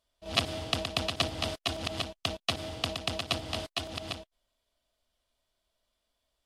sound-design created from chopping up some percussive loops in Ableton Live and Adobe Audition